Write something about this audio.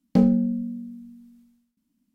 Bata Low Dry
This is the low end and low end of my Meinl Bata Drum! (Iya)
Single, Drum, Bata, Hit, Drums